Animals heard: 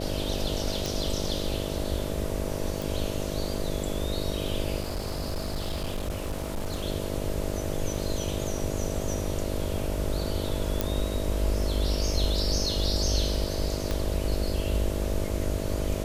Black-and-white Warbler, Common Yellowthroat, Eastern Wood pewee, Ovenbird, Pine Warbler, Red-eyed Vireo